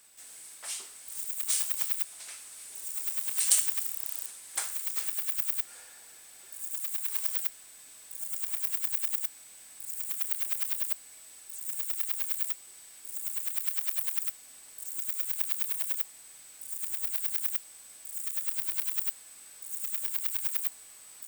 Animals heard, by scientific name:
Parnassiana chelmos